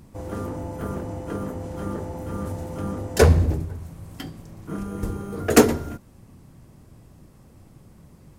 this is a machine that slices bread into pieces. i find its texture very pleasing
bread, brot, cut, cutting, dubstep, field, machine, maschine, pulse, pulsierend, recording, satisfying, slice, slicing